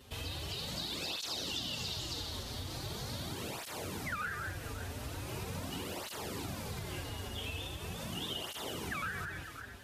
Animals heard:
Ovenbird, Scarlet Tanager, Veery, Wood Thrush